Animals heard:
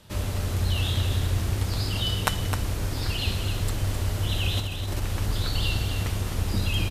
Red-eyed Vireo